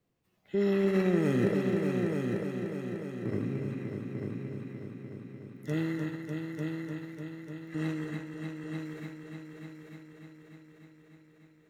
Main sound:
sigh